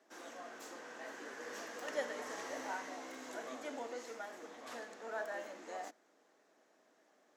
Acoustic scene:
restaurant